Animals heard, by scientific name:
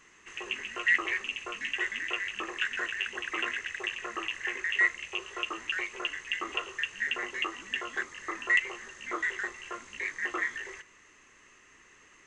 Boana bischoffi, Boana faber, Leptodactylus latrans, Sphaenorhynchus surdus